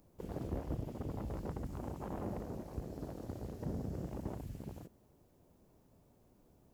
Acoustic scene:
park